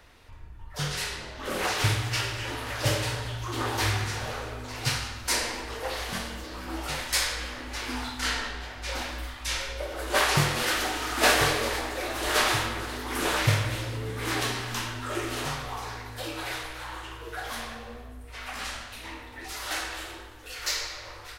Recorded by H1 in the well (top)